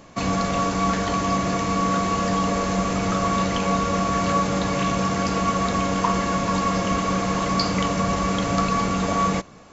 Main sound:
pump